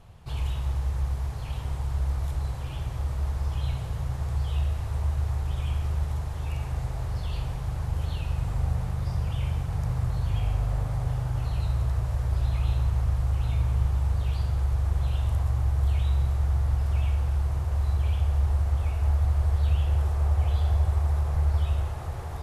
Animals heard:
Red-eyed Vireo